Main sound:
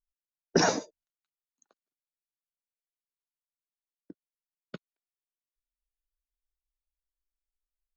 cough